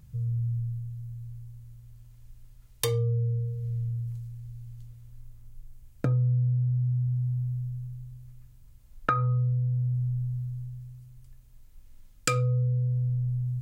Bass Marima Hits
Bass Marimba hits, from low to high. Soft mallet, fingered and hard mallet hit for each pitch
bass-marimba, marimba-hits, percussion